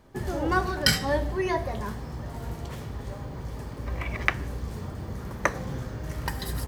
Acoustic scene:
restaurant